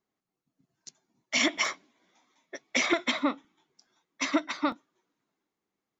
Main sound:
cough